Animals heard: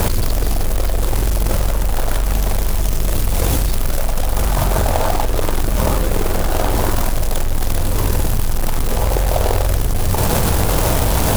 Hawaii Amakihi, Warbling White-eye